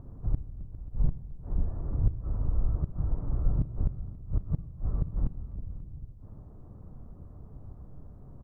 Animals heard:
Canada Goose